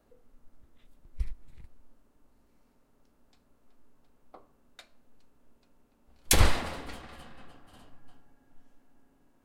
screen door slam
A stereo recording of my screen door being closed slightly harder than usual. As for credit, no need, enjoy.